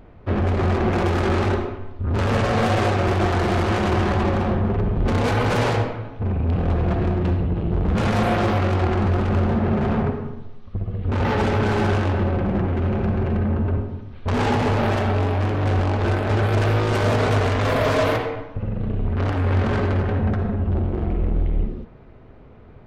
Daeodon Noises
Daeodon Noises
Roars, Noises, Daeodon